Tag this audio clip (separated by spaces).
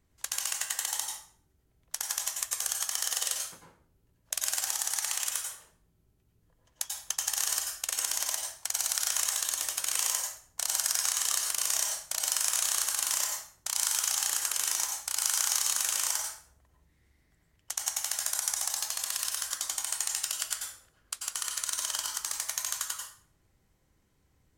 click clock crank mechanical turn wind